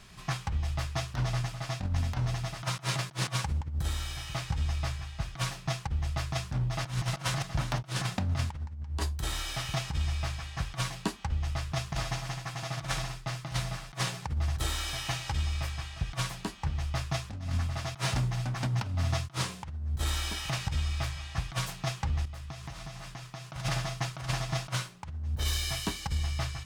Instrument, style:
drum kit, latin